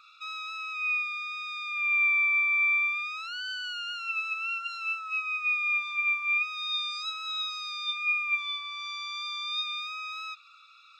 High Pitched Mandrake
My version of the mandrake creature featured in the Harry Potter films.
fx, harry-potter, high-pitch, mandrake-scream